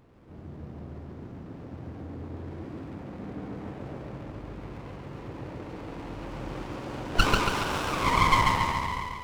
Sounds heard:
car, motor vehicle (road), vehicle